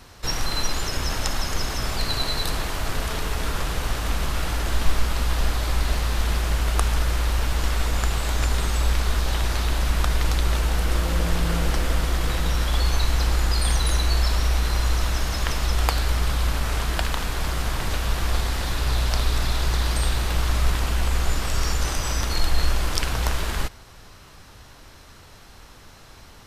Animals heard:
Black-throated Green Warbler, Blackburnian Warbler, Ovenbird, Winter Wren